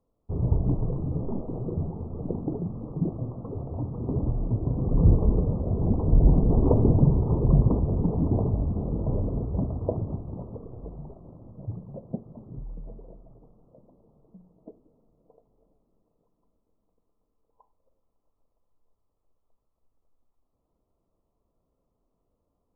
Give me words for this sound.
Simulated underwater landslide, made from my Ploppy_1 to 4 series field-recordings.
submerged-quake, earthquake, earth, bubble, quake, tecktonic, tsunami, foley, titanic, sinking, water